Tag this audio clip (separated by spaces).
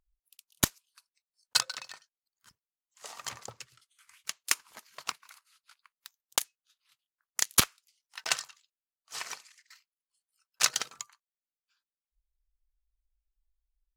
drop Wood snap small